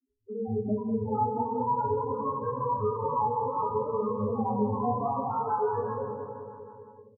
Choir loop my score
Made by FL Studio +FXs
choir, tragedy, solo, trailer, soundtrack, booming, dramatic, dynamic, sountracks, cinematic, epic, movie, loop